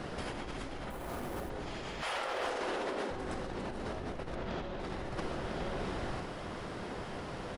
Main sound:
bus